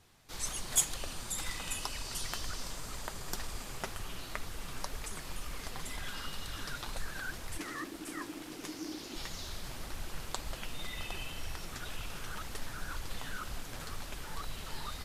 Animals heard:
Black-throated Blue Warbler, Chestnut-sided Warbler, Unknown, Unknown Mammal, Wood Thrush